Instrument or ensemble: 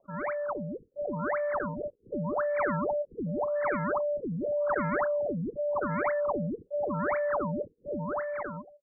baroque tenor recorder